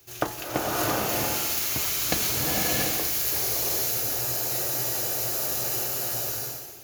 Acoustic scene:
kitchen